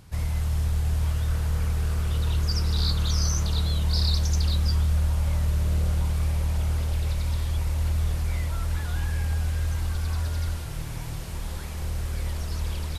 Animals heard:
Brimstone Canary